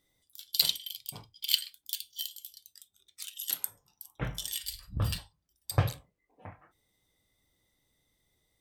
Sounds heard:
footsteps, keychain